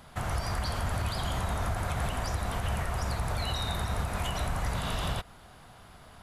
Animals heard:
Gray Catbird, Red-winged Blackbird